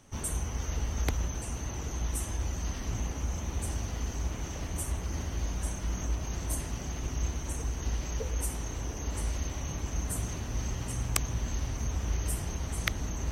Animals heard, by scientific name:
Microcentrum rhombifolium